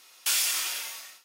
foil whap3jcg2016
A sound i call a Ewhap. good for electronic, industrial and edgy compositions.
soundeffect, digital, noise, sound-design, glitch, cymbol, crack, electronic